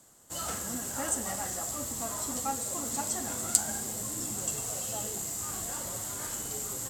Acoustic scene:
restaurant